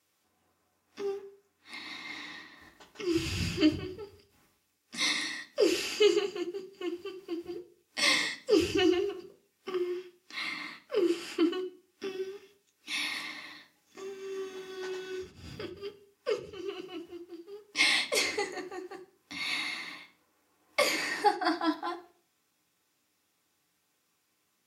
flirtatious laugh
female, flirt, flirtatious, flirting, Laugh, sexy